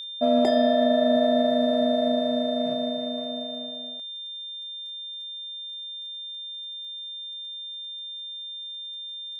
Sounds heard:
bell